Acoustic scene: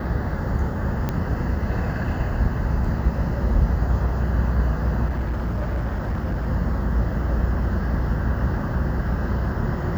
residential area